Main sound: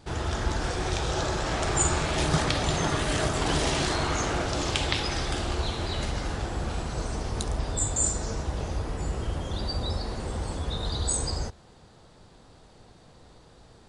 rooster crow